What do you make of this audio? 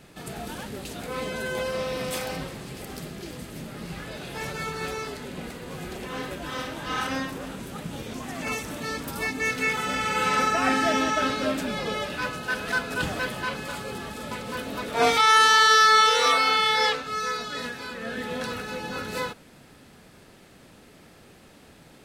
The recording of happiness at Krupówki Str. in Zakopane (Poland) after the victory of polish team in Ski Jumping Word Cup on 27th of January 2018.